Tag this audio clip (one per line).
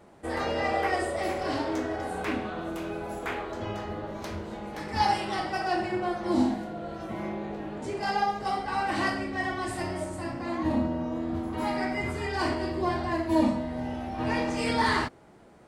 Baptist
catholic
Celebes
Christian
church
congregation
field-recording
holy
Minahasan
Minister
prayer
priest
raspy
religion
religious
singing
Sulawesi
voice
worship